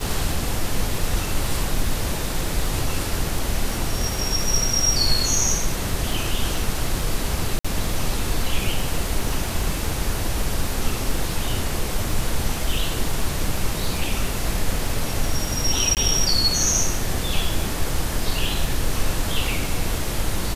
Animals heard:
Black-throated Green Warbler, Red-eyed Vireo